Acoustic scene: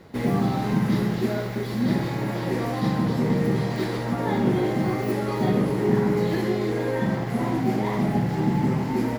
cafe